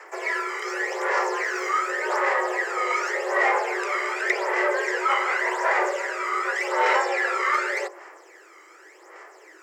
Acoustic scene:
cafe